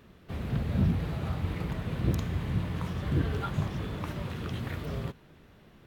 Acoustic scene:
residential area